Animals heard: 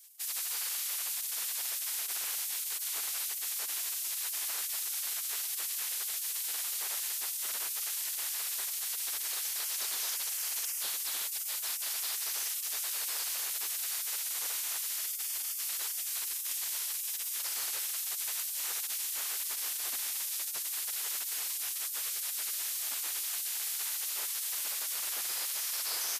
Black-throated Blue Warbler, Ovenbird, Winter Wren